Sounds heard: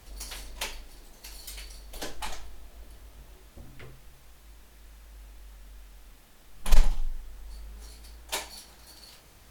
door open close, keychain